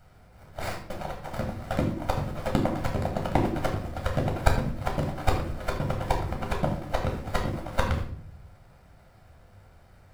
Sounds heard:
run